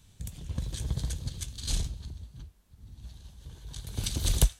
Raising and lowering blinds